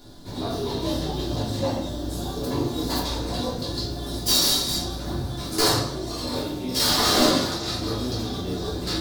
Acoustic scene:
cafe